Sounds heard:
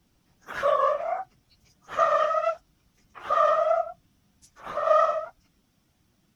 animal